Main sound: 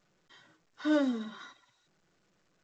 sigh